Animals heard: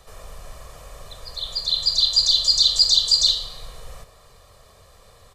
Ovenbird